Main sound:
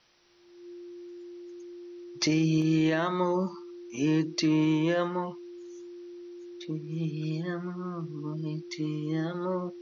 sigh